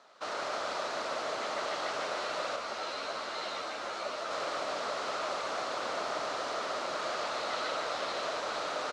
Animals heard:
Steller's Jay